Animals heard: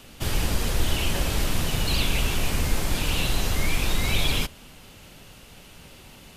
Blue-headed Vireo, Eastern Wood pewee, Red-eyed Vireo, Tufted Titmouse